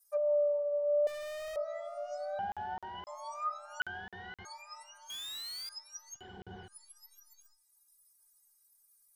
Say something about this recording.
ambienta-soundtrack arppe2600va-upinthespace
designed for the 'ambienta' soundtrack, bounced for the chapter 4... than we decided to play live this chapter with double bass, acoustic guitar and synthesizer... so this sound is kinda outtake but will tweak this and others patches from the Arppe2600va (great beast btw! The show will take place tonight! i'm a bit excited, hope to have some fun :)
abstract, analog, analogue, cartoon, cinematic, classic, contemporary, effect, electro, electronic, falling, filters, fx, happy, jingle, oldschool, pitch-bend, rise-up, rising, scoring, ship, sound-effect, soundesign, soundtrack, space, spaceship, sweep, synth, synthesizer, takeoff